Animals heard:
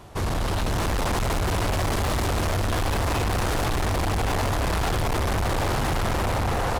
Baltimore Oriole